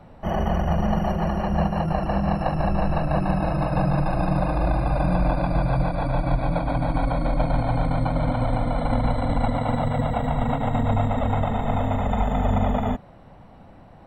Dark Shepard Tone 1
Descending Shepard tone created on Renoise DAW with the help of "mda Shepard" and few other modifications were applied. The sound was inspired by Hans Zimmer's Shepard Tone from the new Blade Runner 2049 track called "Furnace". I hope You use it well...